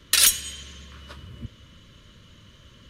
Sword Slice 13
Thirteenth recording of sword in large enclosed space slicing through body or against another metal weapon.
sword, slash, sword-slash, movie, slice, foley